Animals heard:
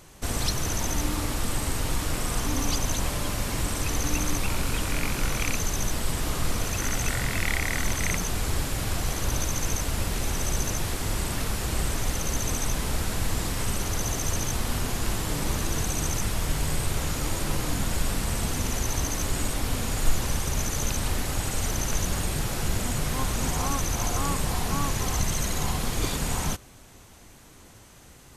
Egyptian Goose